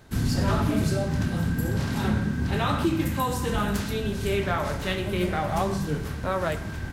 Having just fijnished re-stringing a 1906 Steinway 'B' for St. Peter's Episcopal Church, Morristown, New Jersey,USA, I was admiring the low-frequency response I sensed while putting in the bass strings, which are the final stages of such a re-stringing. Since i am inclined to improvise musically in ANY situation, I quickly activated my ZOOM recorder (you can guess at which part of the recording I risked re-positioning the recorder) and began to hold forth. Feels like a possible Calvin-and-Hobbs sound track.--PM